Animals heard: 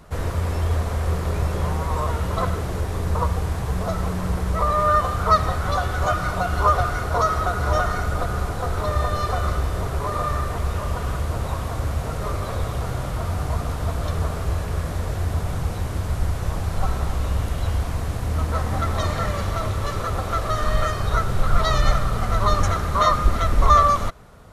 Canada Goose